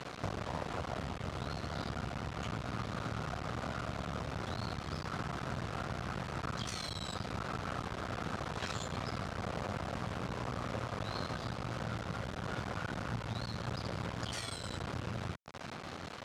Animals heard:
Common Grackle, Eastern Phoebe